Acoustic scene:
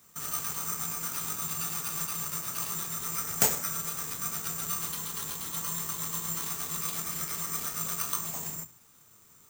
restroom